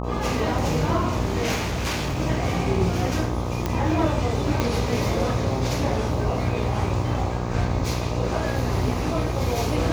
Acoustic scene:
crowded indoor